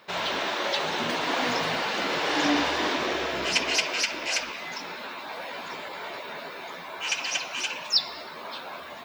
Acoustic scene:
park